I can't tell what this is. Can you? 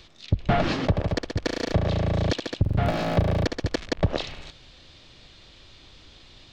Here is a 3-bar loop at 105 beats per minute. It was created with little parts of field recordings.
glitch, beat, percussion, field-recording, loop